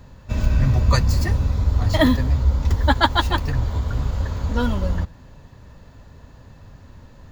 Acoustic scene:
car